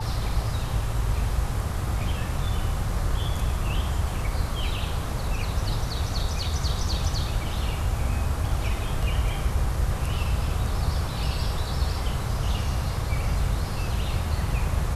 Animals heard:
Common Yellowthroat, Gray Catbird, Ovenbird, Red-eyed Vireo, Yellow Warbler